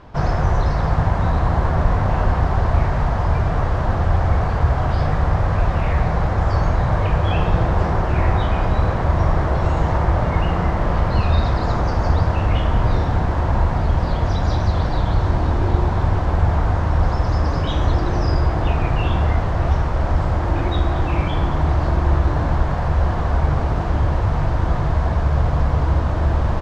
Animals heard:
Chestnut-sided Warbler, Gray Catbird, Yellow Warbler